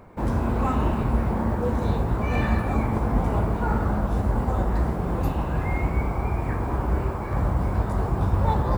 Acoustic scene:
residential area